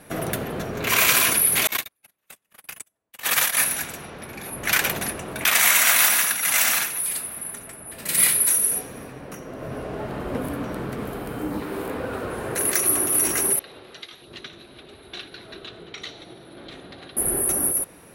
Chains being pulled recorded indoors.
chains, metal, money, rattle, rattling, shake